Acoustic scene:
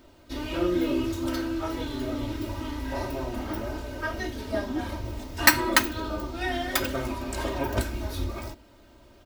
restaurant